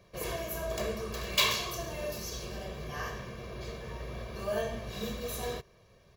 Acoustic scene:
cafe